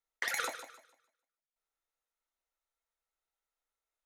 Retro Game Sounds SFX 47
Shoot, Sounds, effect, fx, gameaudio, gamesound, pickup, shooting, sound, soundeffect